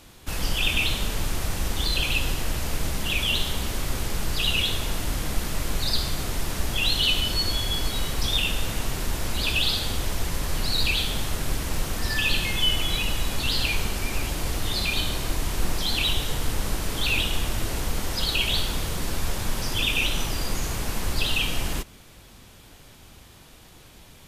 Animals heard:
Black-throated Green Warbler, Hermit Thrush, Red-eyed Vireo